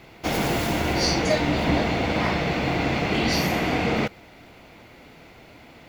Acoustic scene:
subway